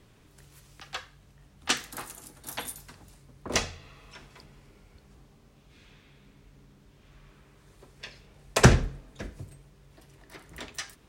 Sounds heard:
door open close, keychain